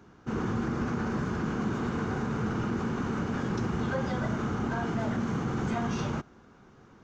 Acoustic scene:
subway